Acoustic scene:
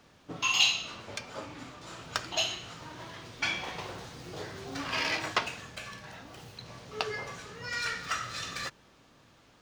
restaurant